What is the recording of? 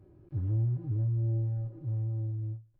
Cardboard tube from Christmas wrapping paper recorded with Behringer B1 through UB802 to Reaper and edited in Wavosaur. Edit in your own loop points if you dare. Fluctuating tonal catastrophe of cardboard proportions.